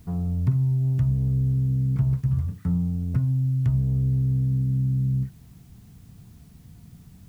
jazz, music, jazzy